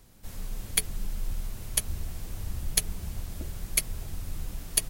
Sony M10 150103 03 normalized
Self-noise test of line-level input of Sony M10, via Rode NT1a and Sound Devices Mixpre-D, of watch ticking. Designed as comparison with Tascam DR-70D and direct digital output (see separate files).
BEWARE OF LOUD 0db test tone at the beginning: turn volume down.
comparison, M10